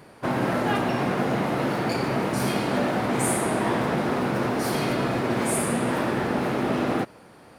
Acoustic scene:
subway station